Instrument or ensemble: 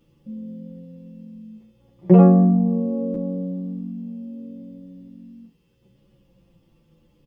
electric guitar